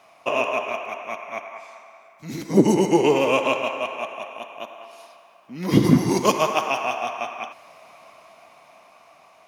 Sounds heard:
laughter, human voice